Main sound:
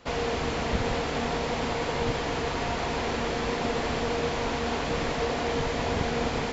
fan